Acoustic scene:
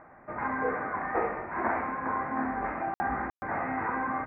cafe